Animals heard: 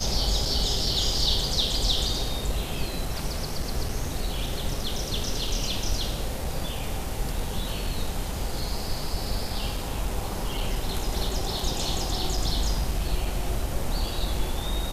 Black-throated Blue Warbler, Eastern Wood pewee, Ovenbird, Pine Warbler, Red-eyed Vireo